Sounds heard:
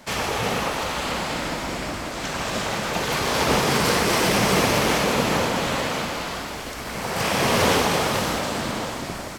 waves and surf, ocean, water